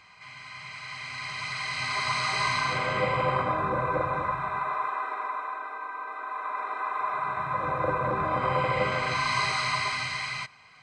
fagot processed sample remix